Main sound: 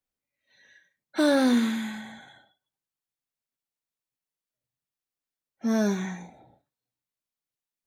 sigh